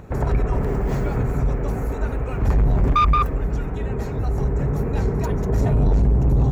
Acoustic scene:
car